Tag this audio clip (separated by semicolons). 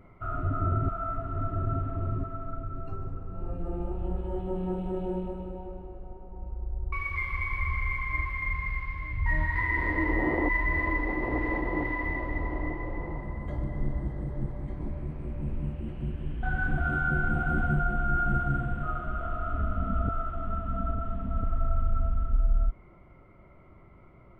Scary; Ghost; Creature; Sci-Fi; Zombie; Thriller; Wicked; Fantasy; Monster; Devil; Sinister; Nightmare; Reverb; Sounds; Vampire; Spooky; Atmosphere; Horror; Melody; Mystery; Creepy; Eerie; Halloween; Evil; Haunting; Dark; Haunted; Music; Hell; Strange